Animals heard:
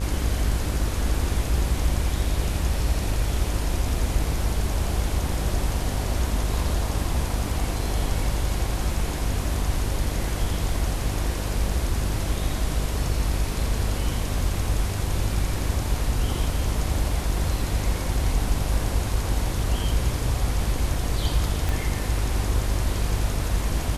unidentified bird